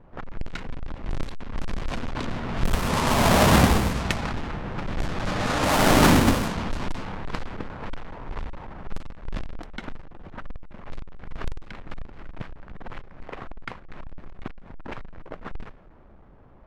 Walking to Palas de Rei
31/7/2011 - Second day
This is the most common sound in Camino de Santiago (even more than the snores and the plastic bags of the previous sound): footsteps, people walking. In this recording we are walking from Portomarín to Palas de Rei (25 km). First we're surrounded by a forest but little by little we're approaching a road and we begin to hear all cars passing by.
Right at the beginning of the recording (0:04) it can be heard a girl saying "buen camino" (in spanish) which is the typical greeting in the camino.
This recording was made with a Zoom h4n.
cars, field-recording, forest, footsteps, walking, road